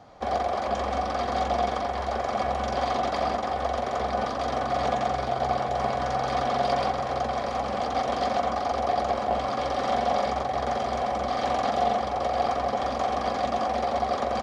Disc Sander Hammond 9000
This is a Disc Sander in my Dad's woodwork shop. He made it himself so I am going to name it a Hammond 9000. Recorded on ipod touch 3g with blue mikey microphone and FiRe app.
It's just interesting to find out.
Thanks to My Dad, Bernard for operating his lather and enabling me to record his amazing machines!
tools, Hammond, power, woodworking, 9000, Sander, Disc, sound-museum, continuum-4, machines